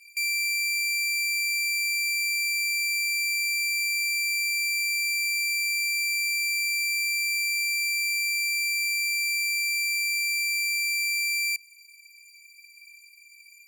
Doepfer A-110-1 VCO Saw - D7
Sample of the Doepfer A-110-1 sawtooth output.
Captured using a RME Babyface and Cubase.
Eurorack, negative, modular, oscillator, synthesizer, A-100, slope, multi-sample, analog, sawtooth, raw, VCO, wave, falling-slope, waveform, saw, sample, analogue, electronic